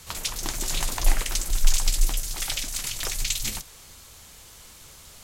One minute of rain. In that time the intensity of the rain changed from moderate to sprinkle to moderate again. There are also some birds singing in the background. This is for an experiment showing the noise inherent in mics and preamps.
drips, gutter, rain, sprinkling